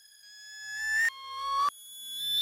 Rising Tone
A 'C' note reversed, reverbed and with a pitch increase. Did it three times changing the 'C' note to G#, A among others.
c, increase, pitch, up